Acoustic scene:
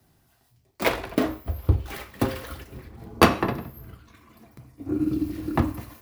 kitchen